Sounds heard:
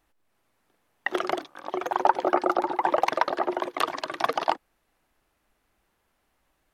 liquid